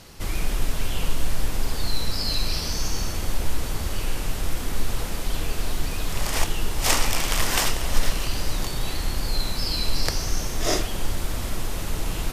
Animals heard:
Black-throated Blue Warbler, Eastern Wood pewee, Scarlet Tanager